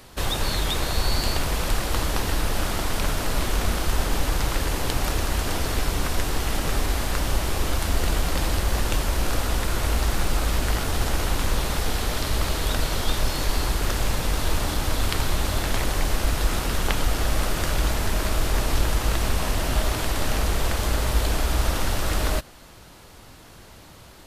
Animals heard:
Black-throated Blue Warbler